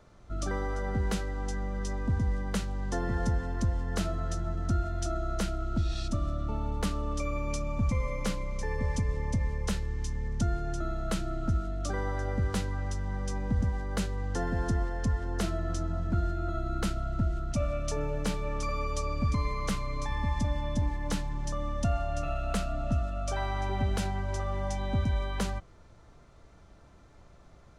Created with:
Korg Minilogue XD
Moog Mother 32
Misc Drum Samples
January 2020
psychedelic, oregon, groove, hop, percussive, beat, synth, experimental, portland, electronic, dark, evolving, electro, downtempo, analog, drum, loop, lofi, house, live, quantized, korg, chill, hip, noise